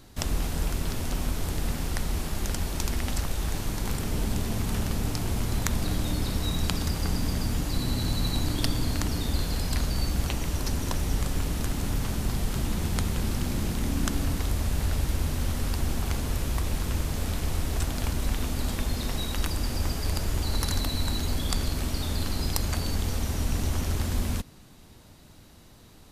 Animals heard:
Winter Wren